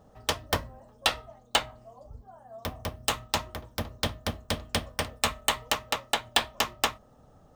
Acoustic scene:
kitchen